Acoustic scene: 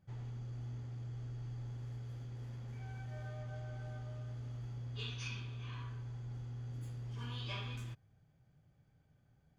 elevator